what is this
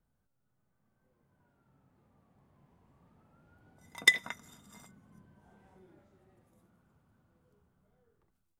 Pots a out sir
small pot shoved along fire escape. Foley use. Distant sirens in background.